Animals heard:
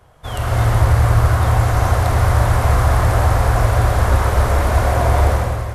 Northern Cardinal